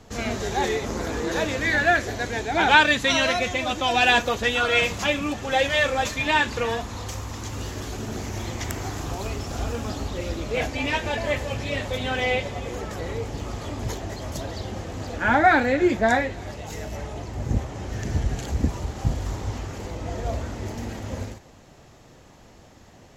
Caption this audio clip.
Market in Montevideo
A short walk in a market place in Montevideo, Uruguay
simple recording device: Samsung Note 10 mic used
not high quality